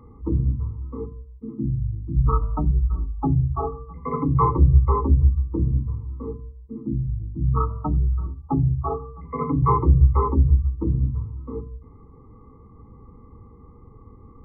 drum loop sounds like it was swallowed by a vocoder